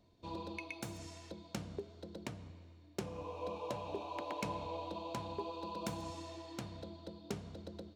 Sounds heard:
singing, human voice